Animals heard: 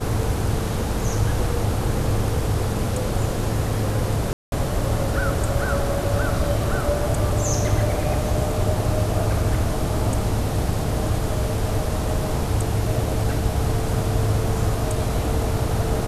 American Crow, American Robin